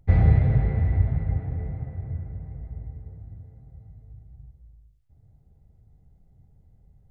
Soft Cinematic Impact
gamescore, film, dark, hit, sfx, dramatic, cinema, fx, industrial, drama, boom, orchestral, cinematic, movie, impact, soundtrack, trailer, filmscore, soundeffect